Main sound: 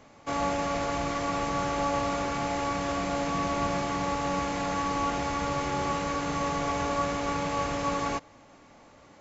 fan